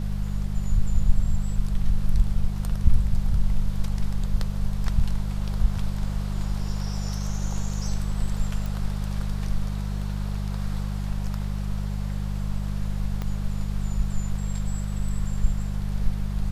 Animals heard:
Golden-crowned Kinglet, Northern Parula